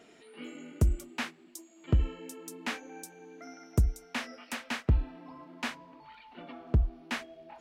Lofi Loop Scoop
percs, drum-loop, perc-loop, lo-fi, groovy, music, garbage, lofi, beat, song, background-music, percussion-loop, quantized, instrumental, vintage, rubbish, hiphop